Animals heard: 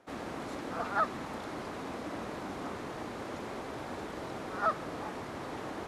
Canada Goose